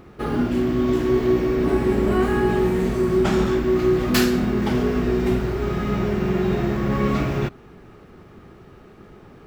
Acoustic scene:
cafe